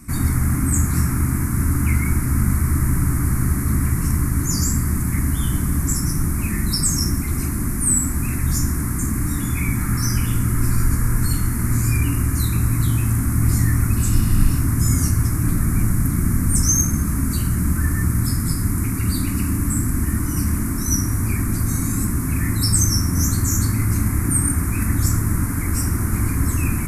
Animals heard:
Gray Catbird, Red-winged Blackbird